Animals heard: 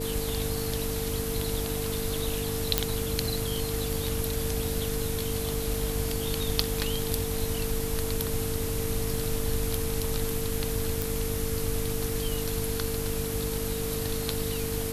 Eurasian Skylark